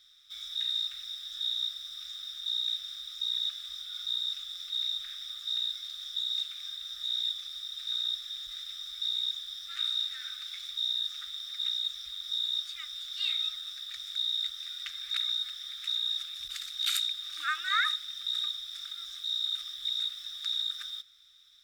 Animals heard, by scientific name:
Oecanthus pellucens